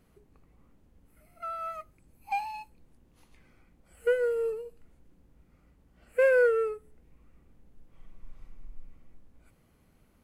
Dog whining impression
This is an impression of a dog whimpering. Recorded on an H4N.
dog, whining